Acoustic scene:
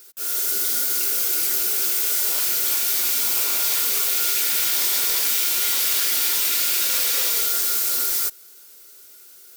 restroom